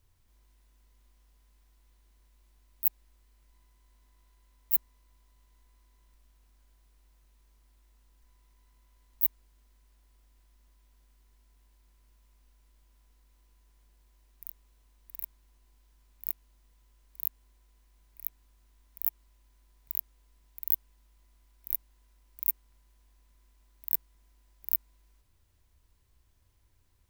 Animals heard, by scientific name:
Phaneroptera nana